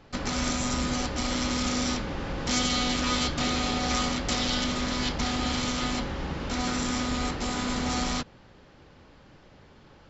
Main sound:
slide rail